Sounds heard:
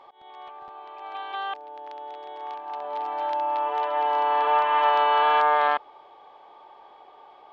guitar, plucked string instrument, musical instrument, music